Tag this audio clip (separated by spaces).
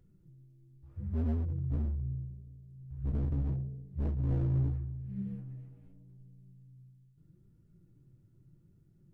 framedrum squeaking